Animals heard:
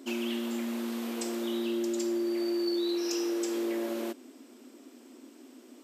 Black-throated Green Warbler, Ovenbird, Red-eyed Vireo